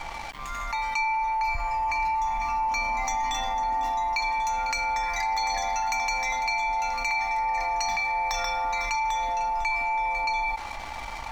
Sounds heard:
wind chime, chime, bell